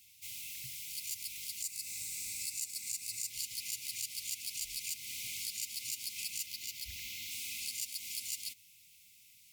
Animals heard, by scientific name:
Tessellana tessellata